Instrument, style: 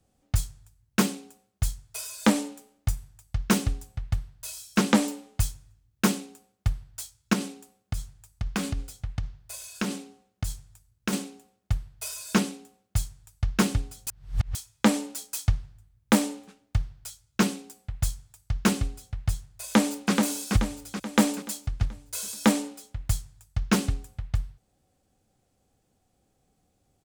drum kit, funk